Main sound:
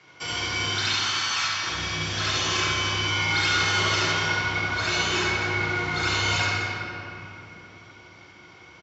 slide rail